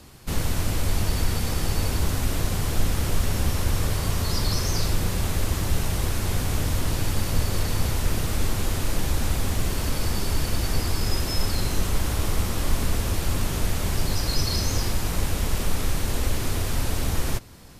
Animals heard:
Black-throated Green Warbler, Dark-eyed Junco, Magnolia Warbler